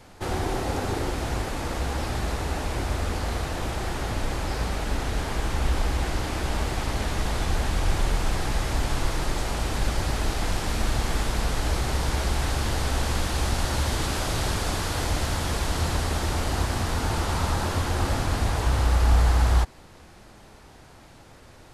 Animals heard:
unidentified bird